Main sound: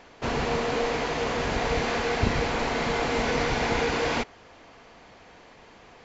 fan